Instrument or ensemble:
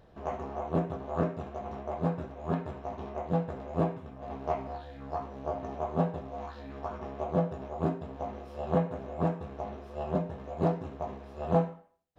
didgeridoo